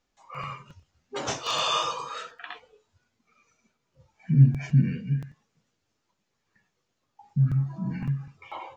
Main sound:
sigh